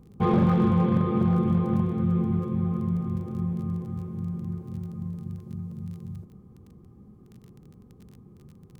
quantum harmonic spaced
A noise, a harmonic, from somewhere beyond space....then an ugly sound.